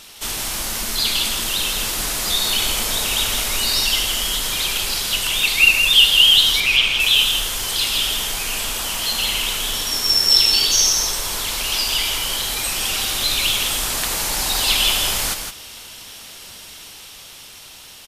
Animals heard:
Black-capped Chickadee, Black-throated Green Warbler, Red-eyed Vireo, Scarlet Tanager